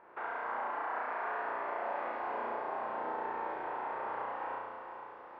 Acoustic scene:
street